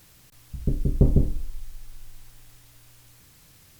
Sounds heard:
knock, door, wood, domestic sounds and home sounds